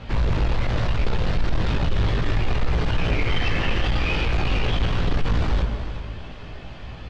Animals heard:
Red-eyed Vireo, Rose-breasted Grosbeak, Wood Thrush